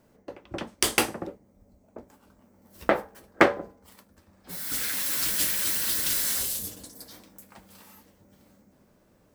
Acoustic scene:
kitchen